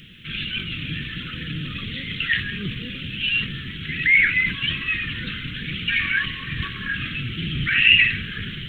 Clifton Park Water Splash Rotherham 16082012
This was recorded on a warm summer's day on 16th August 2012 near the Water Splash at Clifton Park, Rotherham at 1:16pm.
rotherham, yorkshire, summer, swim, clifton, water, kids, play, park, splash, south, children, fun, holidays